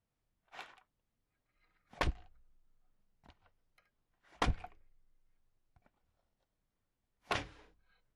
puzzle box with pieces 2
Jigsaw puzzle box full of pieces being dropped onto a table
board-game, box, clunk, drop, jigsaw, puzzle, rattle